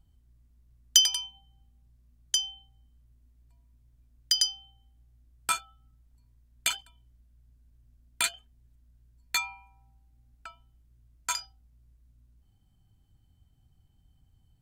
Wine Glasses on contact (Clink)
Wine glasses partly full, assorted contact.
clink, glass, glasses, wine